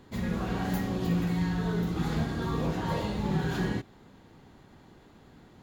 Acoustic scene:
restaurant